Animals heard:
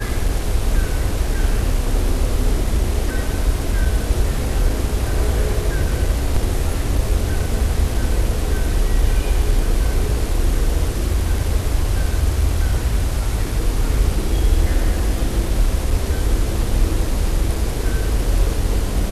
American Crow